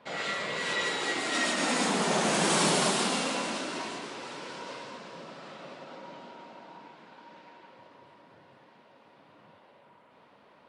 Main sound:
airplane